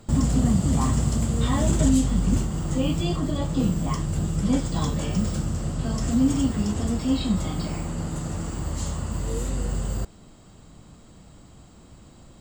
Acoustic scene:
bus